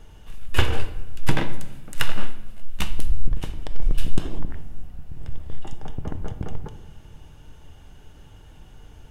up squeaky stairs
walking up squeaky wood stairs in my 100 year old home. Footsteps, creaks, and other soft sounds
squeaky, creepy, staircase, steps, footsteps, stairs, old, haunted